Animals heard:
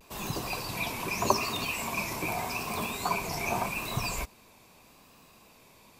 Black-throated Apalis